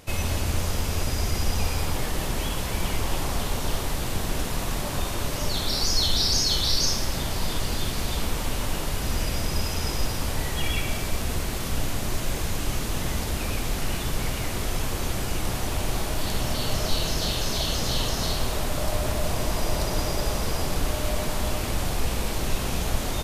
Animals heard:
American Robin, Common Yellowthroat, Dark-eyed Junco, Ovenbird, Wood Thrush